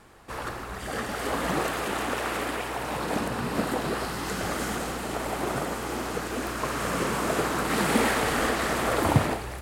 AMB Gerakas Beach Zakynthos
Seashore ambience. Medium ocenwaves.
Voices and motor boats in distance.